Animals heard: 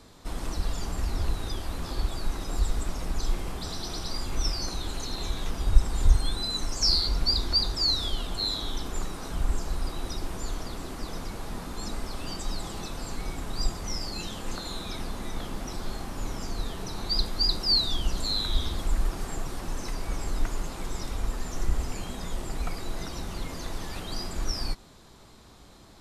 Rufous-collared Sparrow, Yellow-faced Grassquit